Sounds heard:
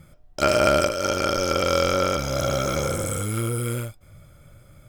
burping and eructation